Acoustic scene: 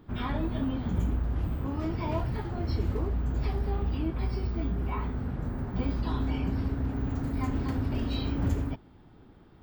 bus